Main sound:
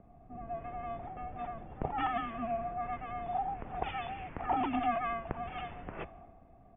mosquito